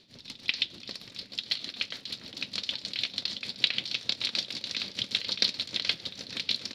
Water form shower/Agua de la regadera